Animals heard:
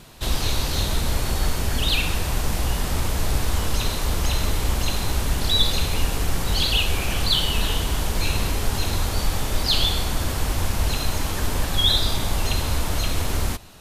American Robin, Blue-headed Vireo, Eastern Wood pewee, Ovenbird, Red-eyed Vireo, Scarlet Tanager